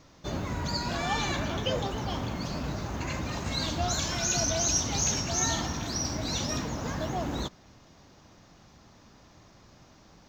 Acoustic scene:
park